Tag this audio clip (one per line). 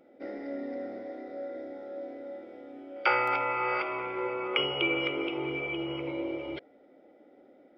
pad
backgroung
score